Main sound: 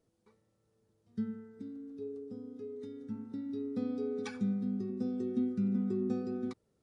guitar